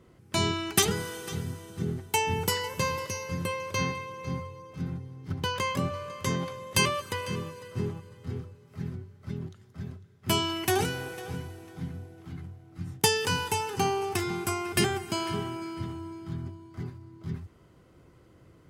Spanishy Guitar Thing
I own a guitar which is a sort of cross between a classical and an acoustic.
I'm playing a simple Emaj to Fmaj accompaniment and noodling over the top trying to sound vaguely Spanish.
Recorded mono with a Rode NT5 condenser microphone.